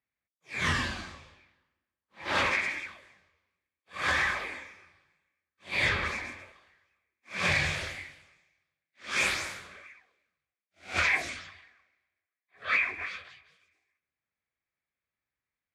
Tonal Whoosh
air, swoosh, tonal